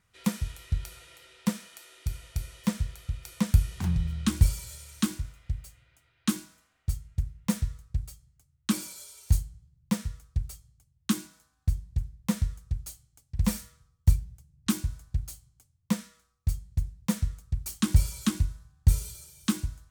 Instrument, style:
drum kit, funk